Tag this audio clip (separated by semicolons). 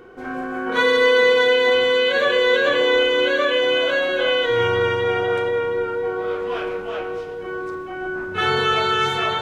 ambience; auditorium; Moscow; Moscow-Mayakovsky-Academic-theatre; musicians; music-rehearsal; people; Russia; Russian; theatre; theatre-auditorium